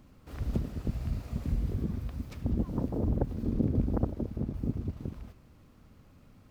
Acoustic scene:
residential area